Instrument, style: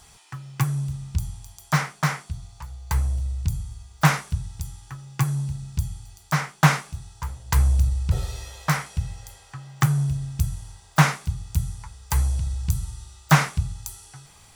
drum kit, soul